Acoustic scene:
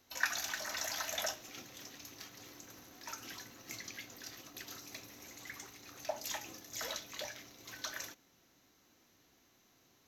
kitchen